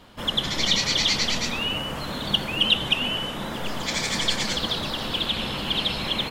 Recorded with Zoom H2 at 7:30 am. Near street-noice with several birds
morning, graz, 6channel, birds, garden